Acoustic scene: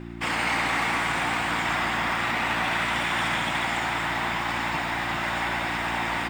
street